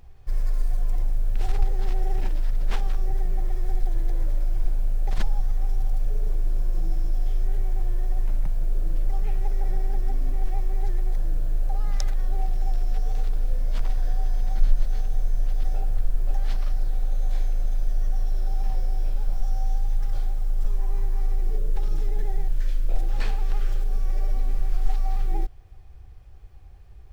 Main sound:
mosquito